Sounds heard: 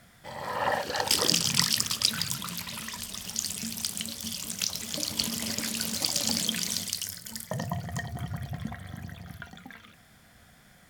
trickle and dribble, bathtub (filling or washing), sink (filling or washing), gurgling, splash and splatter, liquid, pour, domestic sounds and home sounds, water